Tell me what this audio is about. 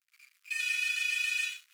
old cheap phone 901
One of those old style cheap electric home-phones ringing (brand was "Cresta"). It's a really old sample, maybe someday I will find back the old recording this came from, because for now I don't have it in raw format, only this MSADPCM version.
ring, cresta